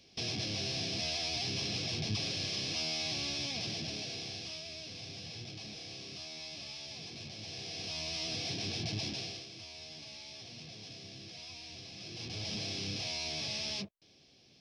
THESE LOOPS ARE 140 BPM AND MAY NEED TO BE SHAVED AT THE BEGINING AND END OF EACH LOOP I LEFT A LITTLE THERE SO YOU CAN ADJUST TO A SLIGHTLY DIFFERENT BPM SOME OF THEM ARE 2 PART LOOPS MEANT TO BE PLAYED SIDE BY SIDE, THEY ARE MONO SO U NEED TO CREATE DUAL CHANNEL FOR STEREO AND TO HAVE BETTER SEPERATION I SUGGEST OFFSET 1/64 HAVE FUN PEACE THE REVEREND
rythum, groove, heavy, rythem, hardcore, metal, loops, rock, guitar, thrash